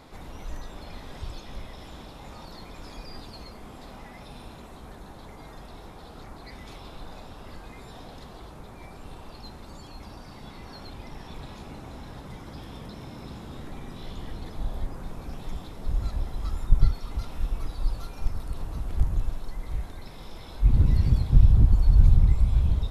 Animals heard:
Canada Goose, Red-winged Blackbird, unidentified bird